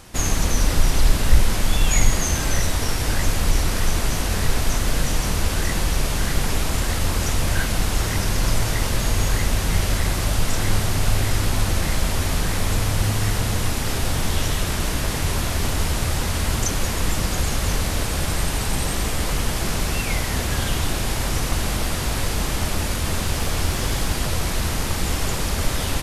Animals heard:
Keel-billed Toucan, Long-tailed Manakin